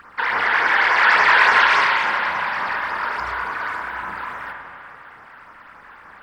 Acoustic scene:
street